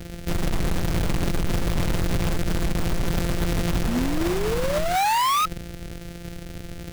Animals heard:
Hermit Thrush, Winter Wren